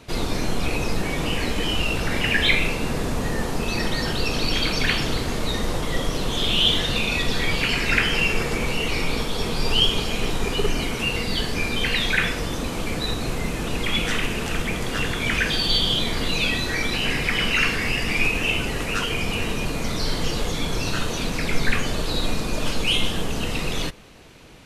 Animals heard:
Hawaii Amakihi, Hawaii Creeper, Iiwi, Omao, Red-billed Leiothrix